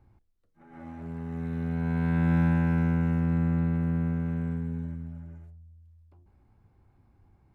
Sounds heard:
bowed string instrument, musical instrument, music